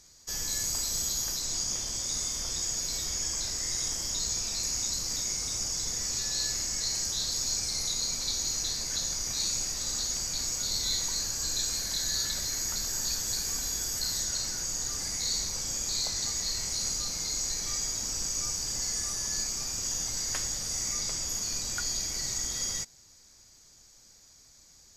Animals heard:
Buff-throated Woodcreeper, Cinereous Tinamou, Ferruginous Pygmy-Owl, Hauxwell's Thrush, Rufous-fronted Antthrush